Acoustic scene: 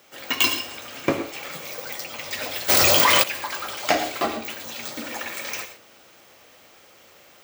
kitchen